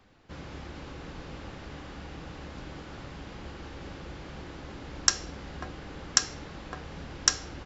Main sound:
valve